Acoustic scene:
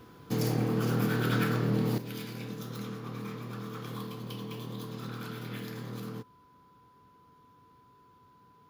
restroom